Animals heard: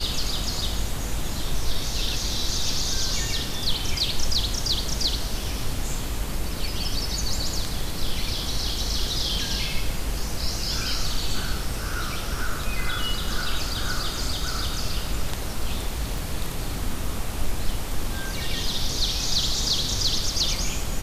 American Crow, Black-and-white Warbler, Black-throated Blue Warbler, Blackburnian Warbler, Chestnut-sided Warbler, Mourning Warbler, Ovenbird, Red-eyed Vireo, Wood Thrush